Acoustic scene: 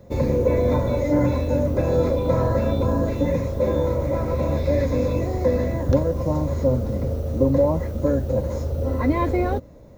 car